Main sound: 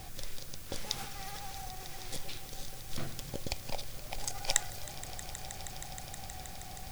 mosquito